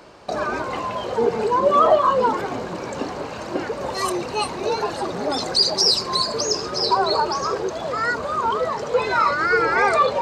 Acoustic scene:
park